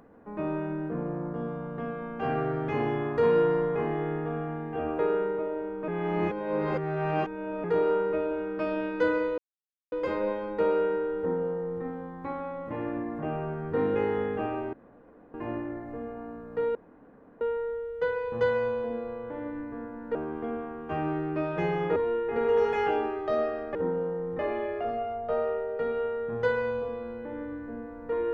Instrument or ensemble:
solo piano